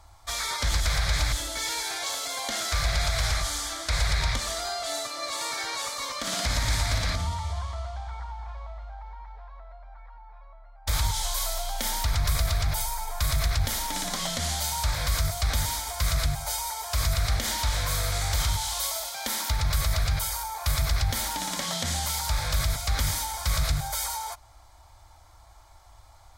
Deathcore Drum/Mix Sample with Guitars
Fully mixed parts to a clip of a track.
bass, deathcore, deathmetal, drums, metal, orchestra